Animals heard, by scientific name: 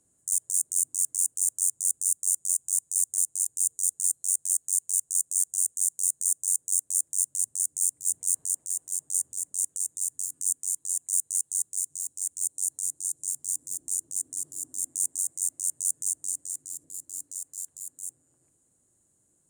Diceroprocta texana